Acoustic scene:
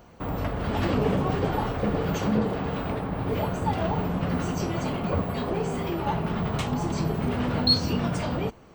bus